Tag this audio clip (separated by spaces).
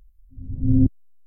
bleep blip button click event fi flourish game gui sci sfx short